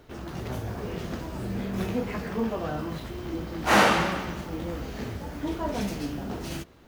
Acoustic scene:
crowded indoor